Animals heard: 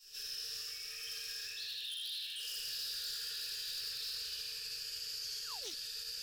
Common Bulbul